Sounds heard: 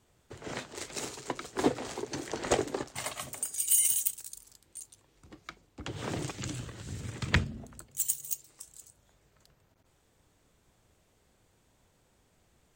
keychain, wardrobe drawer open close